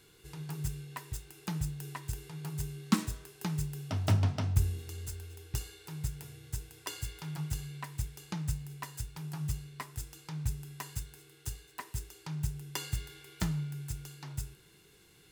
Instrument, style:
drum kit, afrocuban